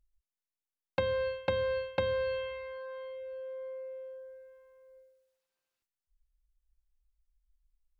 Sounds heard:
piano, keyboard (musical), musical instrument, music